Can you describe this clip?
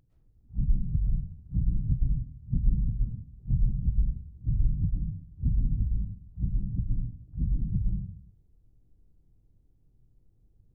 The sound of a pulsating heart muscle or heart. Calm pulsation of the heart. Created artificially. Hope this will be helpful to you. Enjoy it!
Please, share links to your work where this sound was used.
Note: audio quality is always better when downloaded.